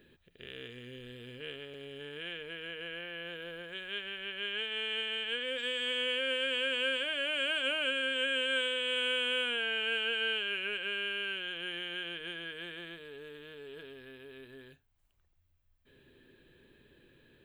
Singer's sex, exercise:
male, scales